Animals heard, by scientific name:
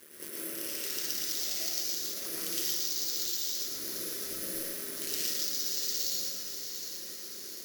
Chorthippus biguttulus